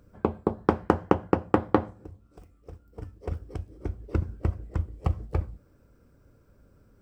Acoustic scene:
kitchen